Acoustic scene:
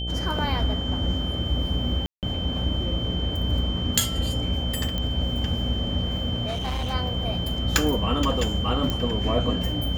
restaurant